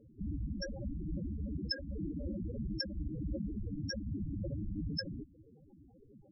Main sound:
valve